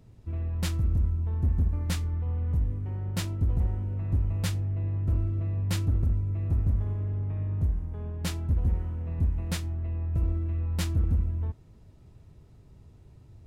Rap beat loop in which I used different strings and piano samples.